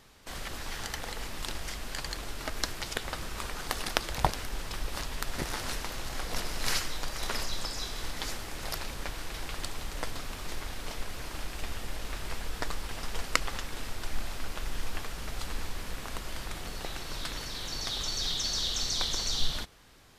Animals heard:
Ovenbird